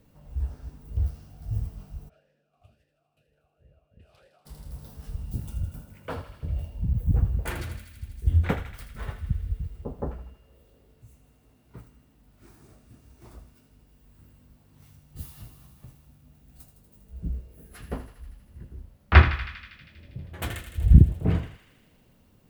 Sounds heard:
footsteps, wardrobe drawer open close